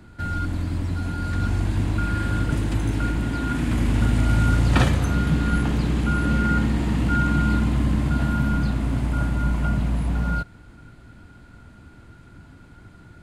Tractor work in the city park. Clearing the site.
Recorded: 2015-06-25
Recorder: Tascam DR-40